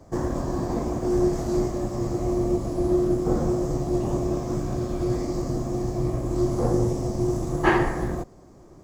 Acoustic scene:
elevator